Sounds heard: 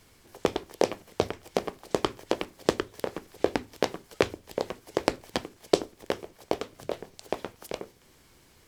run